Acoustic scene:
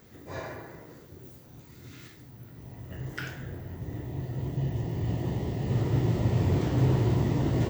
elevator